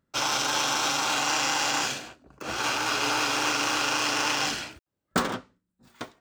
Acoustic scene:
kitchen